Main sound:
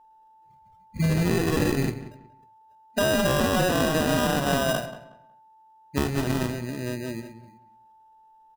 sigh